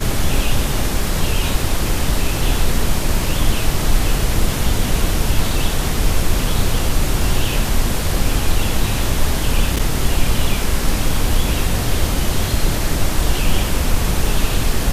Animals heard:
Red-eyed Vireo